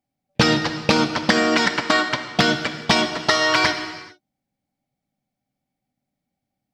Some clean, minor, rhythmic riff on stratocaster guitar. Recorded using Line6 Pod XT Live.